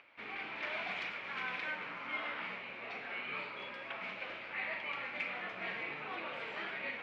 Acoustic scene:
crowded indoor